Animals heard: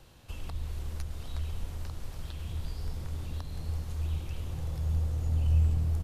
Blackburnian Warbler, Eastern Wood pewee, Red-eyed Vireo